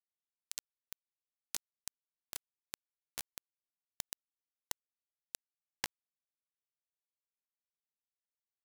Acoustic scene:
kitchen